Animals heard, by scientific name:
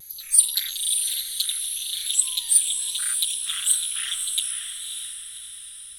Dendropsophus minutus, Dendropsophus nanus, Phyllomedusa sauvagii, Physalaemus albonotatus, Pithecopus azureus